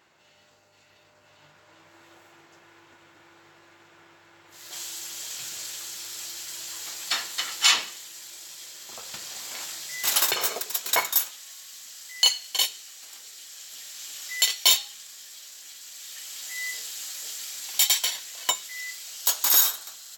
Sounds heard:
cutlery dishes, microwave, running water